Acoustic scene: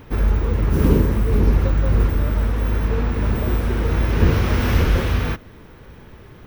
bus